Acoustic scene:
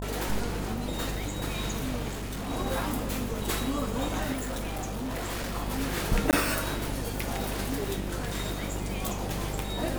subway station